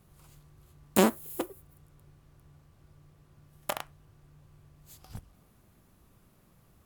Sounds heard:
fart